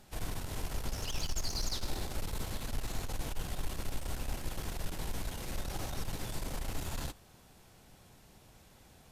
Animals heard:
Chestnut-sided Warbler, Indigo Bunting, Ovenbird, Red-eyed Vireo